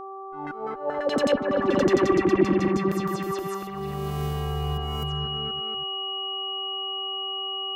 Synth In
Recorded from the Synthesizer
intro, synthesizer